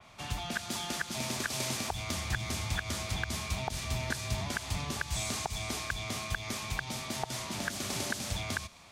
Metronome concentration challenge for for drummers
135 bpm metronome concentration challenge for drumming practice. Can you play drum rudiments locked to the click while a backing track of music comes in and out to distract you? It's a tough one for the brain - good luck!
metronome, exercise, time, concentration, drummer, timing, drums, percussion, practice